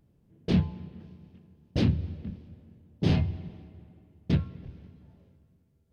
Heavily-muted guitar thumps
Five short heavily-muted strikes of electric guitar strings. Unprocessed after being recorded with initial slight reverb. This sound was generated by heavily processing various Pandora PX-5 effects when played through an Epiphone Les Paul Custom and recorded directly into an Audigy 2ZS.
guitar, muted-strings